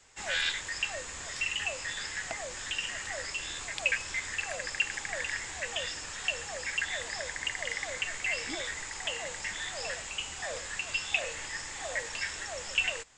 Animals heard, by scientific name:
Boana bischoffi, Leptodactylus latrans, Physalaemus cuvieri, Scinax perereca, Sphaenorhynchus surdus